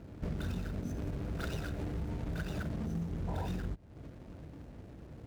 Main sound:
slide rail